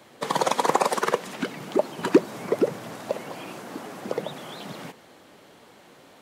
Elephants-Gargoullis
Noise from the stomach of a drinking elephant in Tanzania recorded on DAT (Tascam DAP-1) with a Sennheiser ME66 by G de Courtivron.
water, africa, elephant, tanzania, drinking